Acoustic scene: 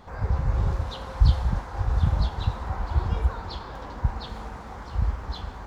park